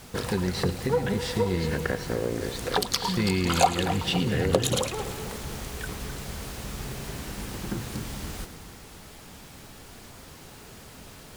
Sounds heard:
boat and water vehicle, vehicle